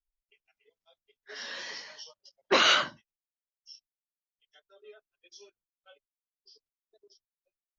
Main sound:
cough